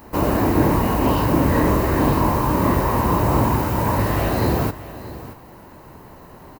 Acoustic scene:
park